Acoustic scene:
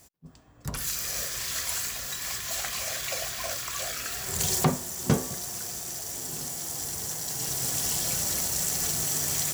kitchen